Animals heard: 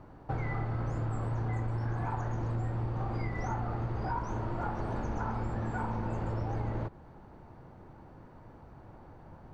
Chestnut-capped Brushfinch, Yellow-backed Oriole